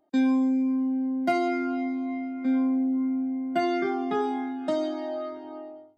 Short phrase played on a persian santur.